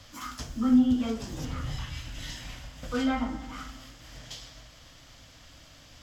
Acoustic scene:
elevator